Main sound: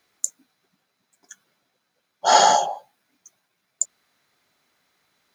sigh